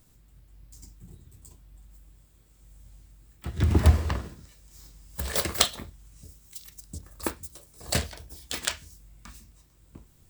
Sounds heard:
keyboard typing, wardrobe drawer open close